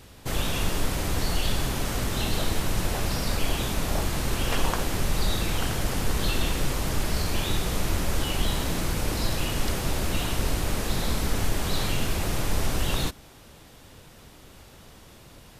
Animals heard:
Red-eyed Vireo